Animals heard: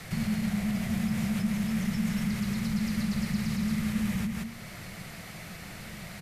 Nashville Warbler, Pine Warbler